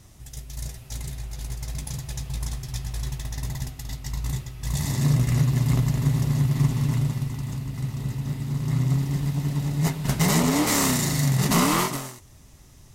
ford mustang v8 rear 2
engine, v8